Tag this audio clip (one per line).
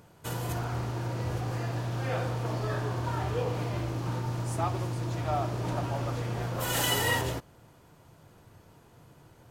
brazil
free
people
field-recording
brasil
cachoeira
market